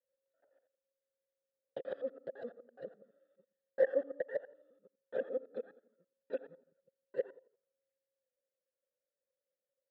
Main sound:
cough